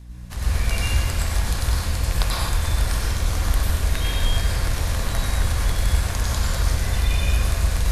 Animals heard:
Black-capped Chickadee, Wood Thrush